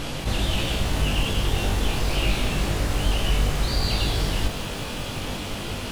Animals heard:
Eastern Wood-Pewee, Red-eyed Vireo